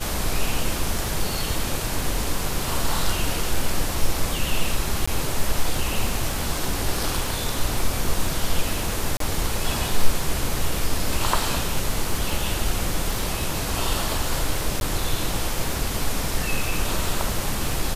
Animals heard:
Red-eyed Vireo